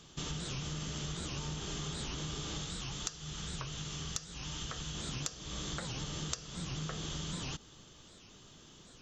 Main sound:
valve